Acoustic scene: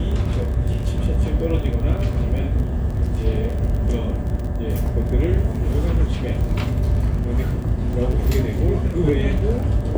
crowded indoor